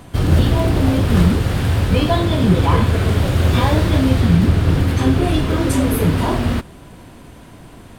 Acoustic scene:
bus